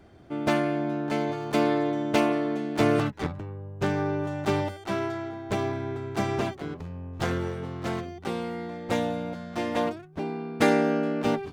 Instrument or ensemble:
acoustic guitar